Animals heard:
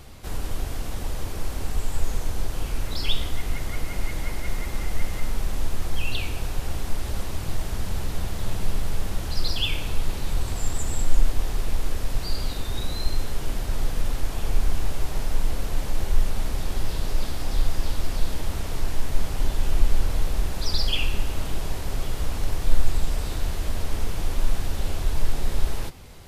Bay-breasted Warbler, Blue-headed Vireo, Eastern Wood pewee, Ovenbird, White-breasted Nuthatch